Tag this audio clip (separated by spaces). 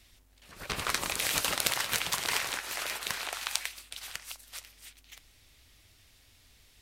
crumbling paper